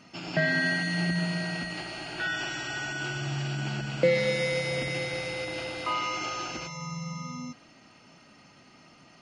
a horror game menu ambience i created using fl studio.